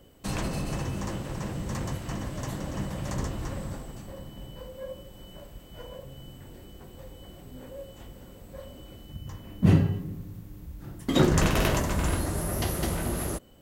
Sound of noisy elevator. Recorded with Zoom H1.
elevator, steps, building, lift, servo